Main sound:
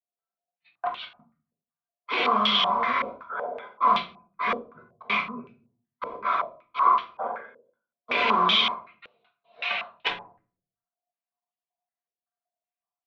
sniff